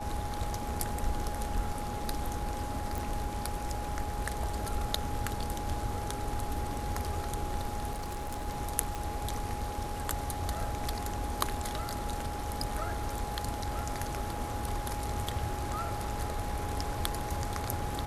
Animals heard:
Canada Goose